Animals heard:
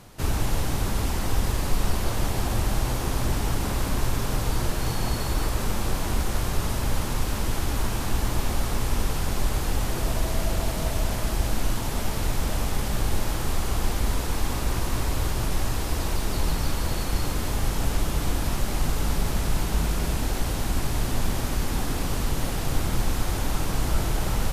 Broad-winged Hawk, Yellow-rumped Warbler